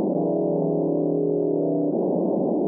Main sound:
piano